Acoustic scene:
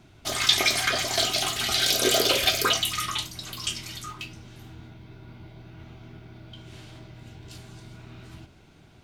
restroom